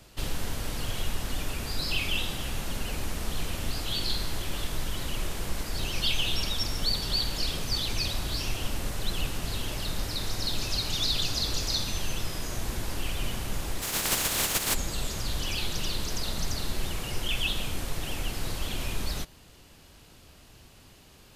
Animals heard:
Black-and-white Warbler, Black-throated Green Warbler, Indigo Bunting, Ovenbird, Red-eyed Vireo